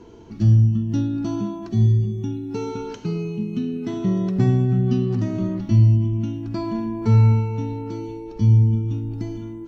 Mamnun 2 (90 bpm)
It's the version 2 of the "Mamnun" loop uploaded few days ago.
Someone asked me rhythmic consistency... now it's the case on 90 bpm
I created this loop with my guitar, 1 track with Reverb effect in Audacity
Take Care,